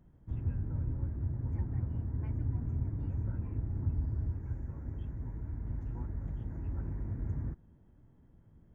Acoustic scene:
car